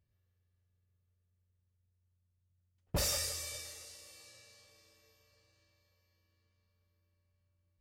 some Crashes on my Sabian B8 crash cymbal.